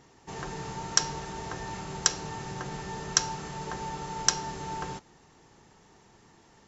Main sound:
valve